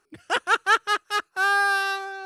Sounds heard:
laughter, human voice